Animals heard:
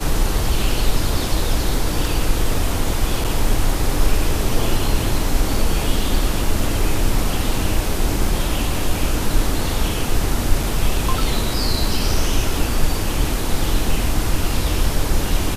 Black-throated Blue Warbler, Ovenbird, Red-eyed Vireo